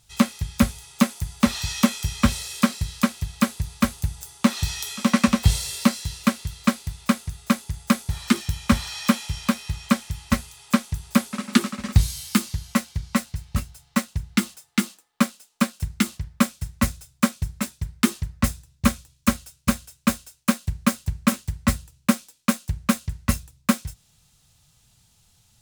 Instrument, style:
drum kit, soul